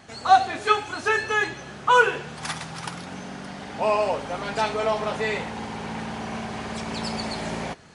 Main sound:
power drill